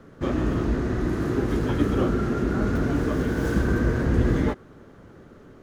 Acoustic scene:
subway